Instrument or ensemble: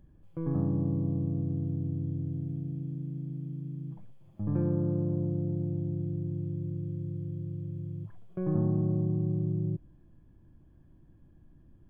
electric guitar